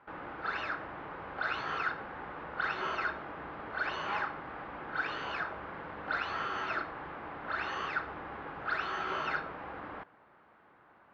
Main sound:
slide rail